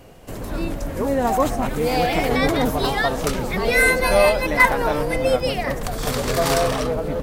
ambiance in a park (Alameda de Hercules, Seville), with voices of adults and kids playing. Edirol R09 internal mics
ambiance, city, field-recording, park, playground, sevilla